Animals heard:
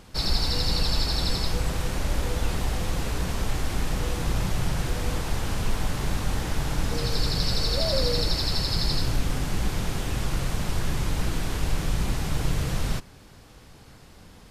Dark-eyed Junco, Golden-crowned Kinglet, Mourning Dove